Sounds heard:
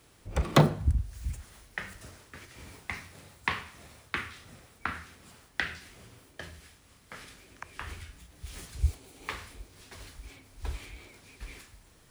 door open close, footsteps